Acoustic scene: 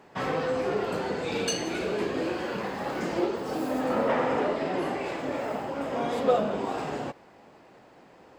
restaurant